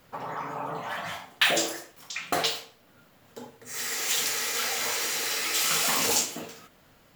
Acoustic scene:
restroom